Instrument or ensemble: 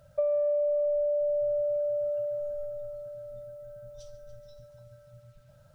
strumstick